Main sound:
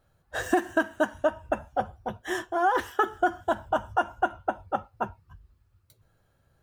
laughter